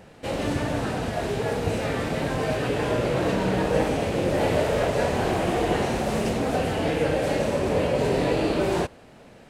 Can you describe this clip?
Medellin Metro Outside Walla FormatA
Walla from outside of a Medellin's metro station Ambisonics Format A. Recorded with Zoom H3-VR.